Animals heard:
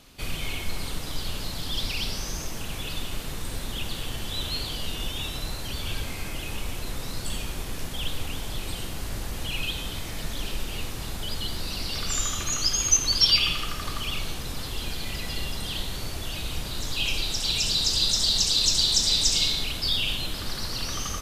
Black-throated Blue Warbler, Brown Creeper, Downy Woodpecker, Eastern Wood pewee, Ovenbird, Red-eyed Vireo, Veery, Wood Thrush